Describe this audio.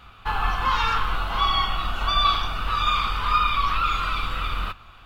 Seagulls in a quiet street, 6AM, Harbour City
Seagulls in a quiet street of Cherbourg (France, normandy) at 6AM during july 2018
ambience, Cherbourg, city, field-recording, harbour, morning, quiet, Seagulls, street